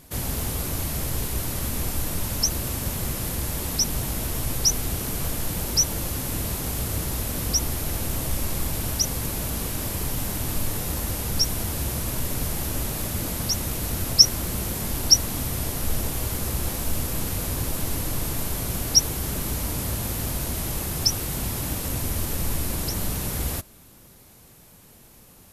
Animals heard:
White-crowned Sparrow